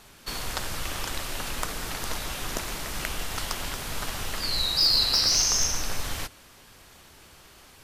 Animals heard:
Black-throated Blue Warbler, Eastern Wood pewee, Red-eyed Vireo